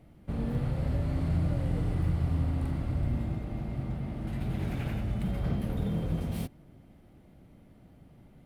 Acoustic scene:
bus